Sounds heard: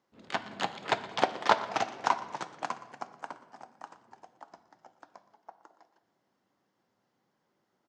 livestock and farm animals and working animals, animal